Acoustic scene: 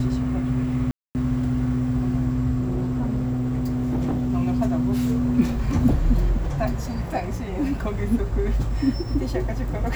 bus